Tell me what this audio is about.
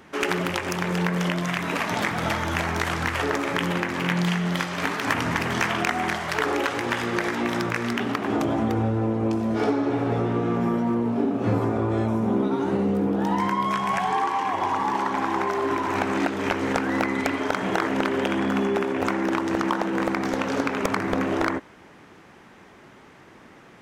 Sessão de filme de suspense filmado em escola pública
Data: 10/jun/2016
Horário: 14:57
Gravado com gravador de mão Sony PX820
Som captado por: Reifra Araújo e Larissa Azevedo
Este som faz parte do Mapa Sonoro de Cachoeira
Thriller session filmed in public school at Cachoeira City
Date: Jun/10/2016
Time: 2:57 P.M.
Recorded with handy recorder Sony PX820
Sound recorded by: Reifra Araújo and Larissa Azevedo
This sound is part of the Sound Map de Cachoeira
cine-club, cine-clube, cinema, film, horror, movie, o, people, sess, session, suspense, thriller, universidade, university